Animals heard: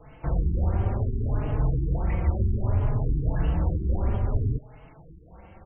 Gray Catbird